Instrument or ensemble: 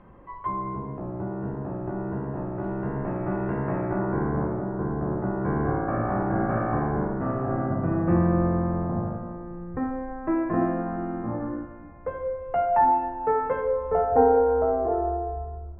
solo piano